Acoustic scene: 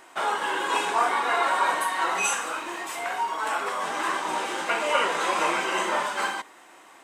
restaurant